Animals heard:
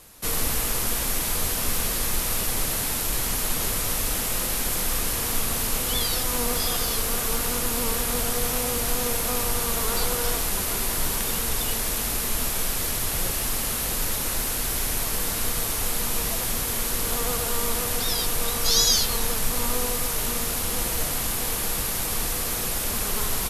Hawaii Amakihi